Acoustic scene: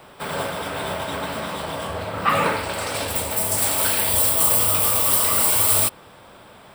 restroom